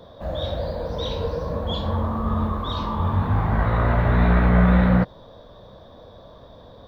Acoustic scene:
residential area